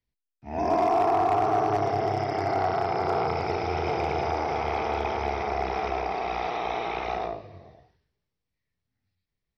Beast roar
The sound of a very, very upset thing. Made by slowing down my own voice in Audacity, and doubling it up to make it sound demonic.